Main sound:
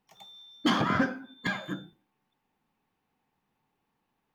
cough